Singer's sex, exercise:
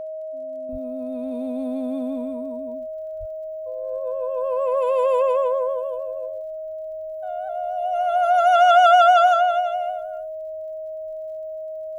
female, long tones